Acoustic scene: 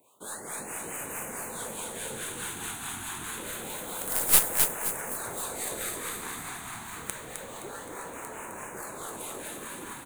street